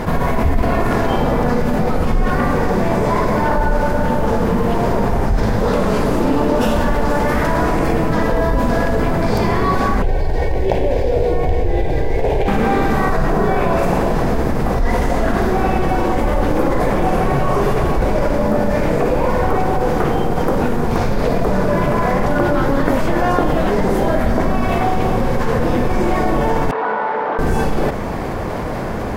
0140 Department store 5
Walking in a supermarket. People walking and talking. Music in the background
20120122
field-recording, footsteps, korea, korean, market, seoul, shop, voice